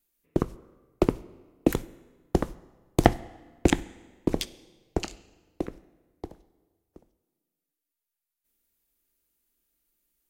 STEPS IN CORRIDOR
Man passing corridor, footsteps, shoes
WALK, STEPS